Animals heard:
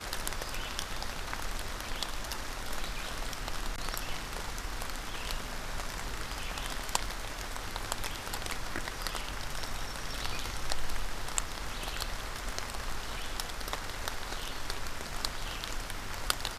Black-throated Green Warbler, Red-eyed Vireo